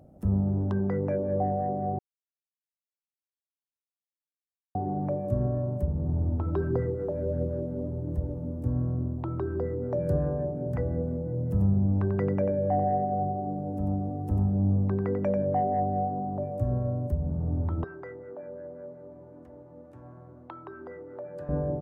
85 BPM Lofi Melody Loop
Lofi Melody leftover from one of the official sample packs i'm gearing up to release.